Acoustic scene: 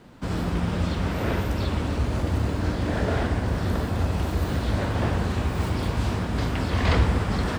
residential area